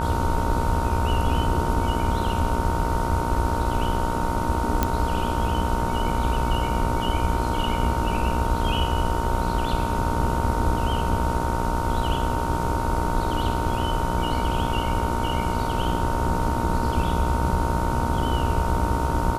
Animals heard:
American Robin, Red-eyed Vireo